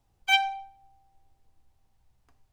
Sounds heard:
bowed string instrument, musical instrument, music